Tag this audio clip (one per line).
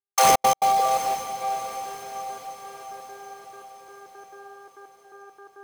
fresh
cute
game
sound
finish
pong
pop
ping
se
sign
click
decide